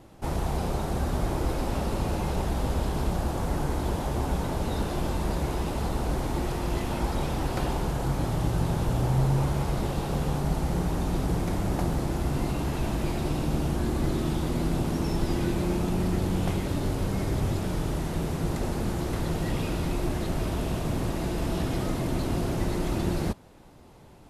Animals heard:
Red-winged Blackbird